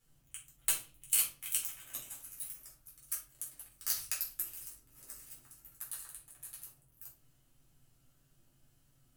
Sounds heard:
crack, crackle